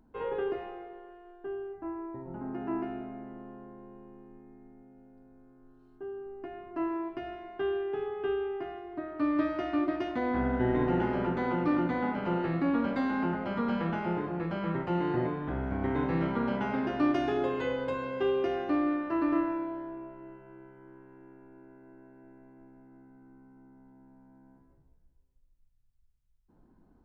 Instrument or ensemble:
solo piano